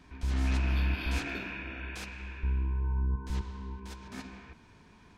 iamweird loop
weird loop i made for fun
effect, electronic, fun, loop, made, noise, sound, weird